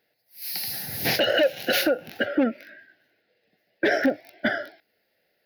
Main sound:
cough